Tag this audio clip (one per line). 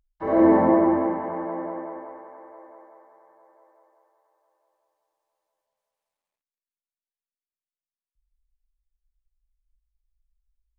chord
melody